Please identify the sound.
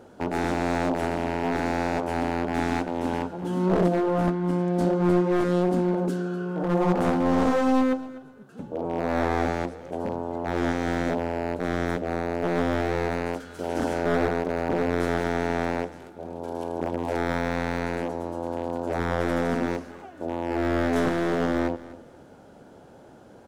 Dungchen Festival Horns - Bhutan
Field recording of large traditional Dungchen horns being sounded by Buddhist monks at a local festival (Tsechu), Bumthang region, Tung valley, Bhutan.
mini-disc
Asia, Bhutan, Bhutanese, Buddha, Buddhist, Bumthang, Dungchen, festival, Himalaya, horn, monastery, monk, red-hat, religion, Shangri-La, traditional, trumpet, tsechu, tung